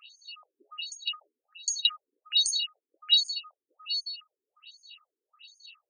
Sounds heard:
bell